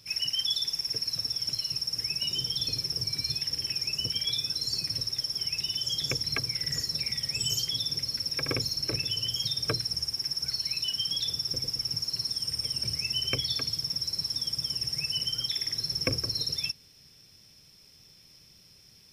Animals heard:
Klaas's Cuckoo, Red-backed Scrub-Robin